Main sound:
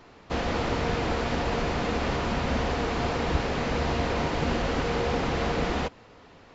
fan